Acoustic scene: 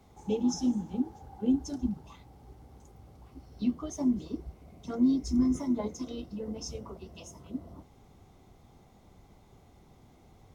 subway